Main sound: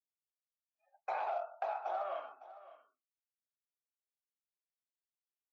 throat clearing